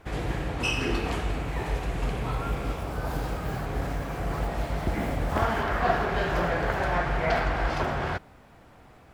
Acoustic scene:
subway station